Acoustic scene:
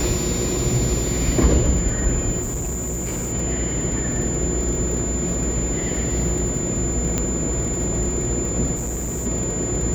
subway